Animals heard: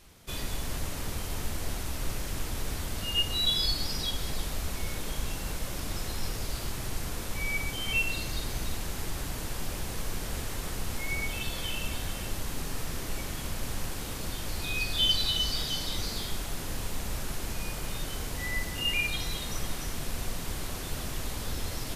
Hermit Thrush, Ovenbird, Yellow-rumped Warbler